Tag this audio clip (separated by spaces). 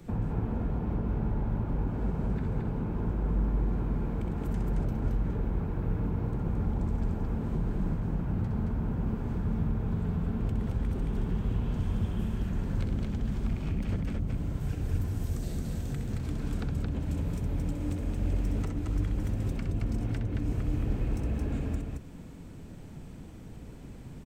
Auto Car Cars Door Driving Journey Vehicle